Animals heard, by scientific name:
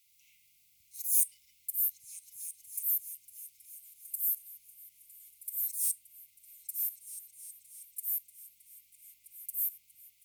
Ephippiger diurnus